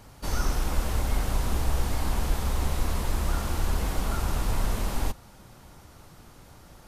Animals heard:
American Crow, Black-throated Green Warbler